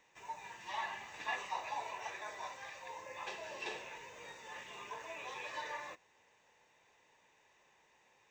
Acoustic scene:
restaurant